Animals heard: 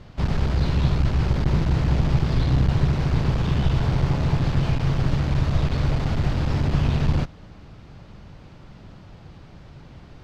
Red-eyed Vireo